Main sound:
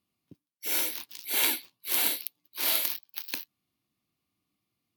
sniff